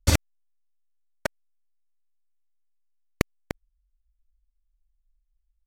A series of nondescript samples recorded in a fashion inspired by error. They are made so that even if they are arranged in a rhymthmicaly correct order, they still sound horrible. The samples come from unearthed past tracks.
processed, experimental, drum-hit, cuts, arrhythmic, difficult, sampled, idm, clip